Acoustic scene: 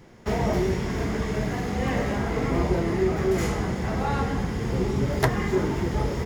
crowded indoor